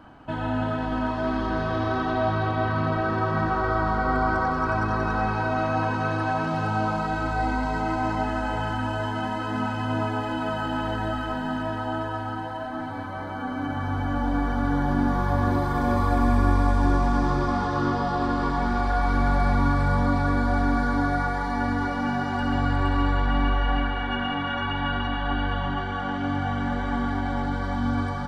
relaxation music #36
Relaxation Music for multiple purposes created by using a synthesizer and recorded with Magix studio.
Like it?